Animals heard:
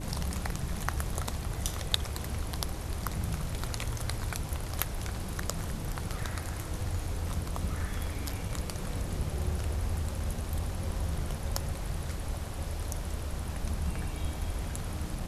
Red-bellied Woodpecker, Wood Thrush